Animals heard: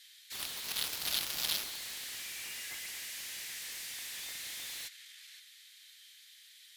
Black-throated Blue Warbler, Ovenbird, Wood Thrush